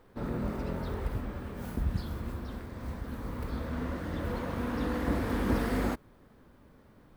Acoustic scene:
residential area